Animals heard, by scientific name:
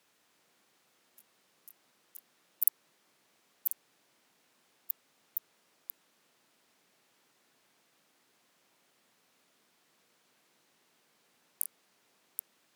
Thyreonotus corsicus